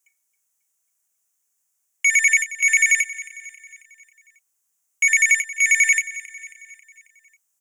Phone Old Landline Ringing
Old (circa 90s I think) Telecom NZ landline ringing. Recorded with Zoom H4n.